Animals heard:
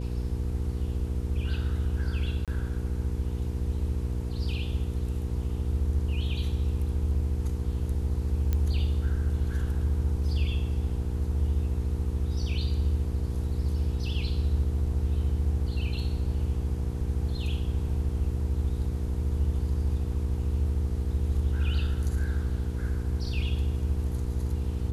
American Crow, Red-eyed Vireo